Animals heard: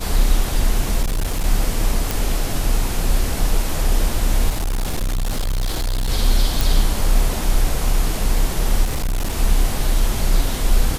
Ovenbird, Purple Finch